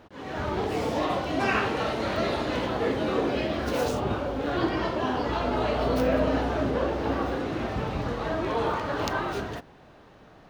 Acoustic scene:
subway station